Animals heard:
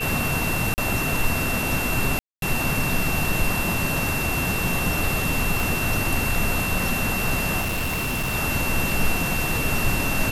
White-crowned Sparrow